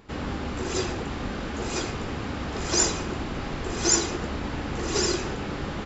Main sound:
slide rail